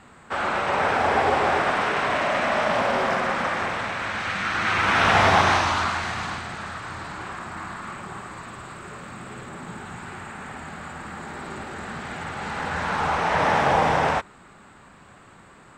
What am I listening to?
sample pack.
The three samples in this series were recorded simultaneously (from
approximately the same position) with three different standard stereo
microphone arrangements: mid-side (mixed into L-R), X-Y cardioid, and
with a Jecklin disk.
The 2'40" recordings capture automobile traffic passing from right to left
and left to right directly in front of the microphone
on a country road in New Jersey (USA) on September 9, 2006. There
is considerable ambient sound audible, mostly from a proliferation of crickets.
This recording was made with a pair of Sennheiser MKH-800
microphones in a mid-side configuration (inside a Rycote blimp).
The "mid" microphone was set to "wide cardioid" and the "side"
was set to "figure-8" and connected to a Sound Devices 744T
ms, crickets, country-road, m-s, cars, road, mid-side, traffic, sennheiser, field-recording